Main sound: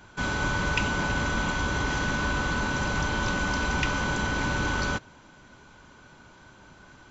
pump